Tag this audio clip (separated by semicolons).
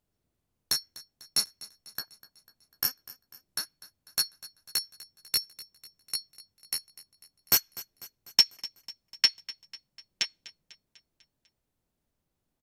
clinking; tink; glass; toast; shot-glass; clink; bottle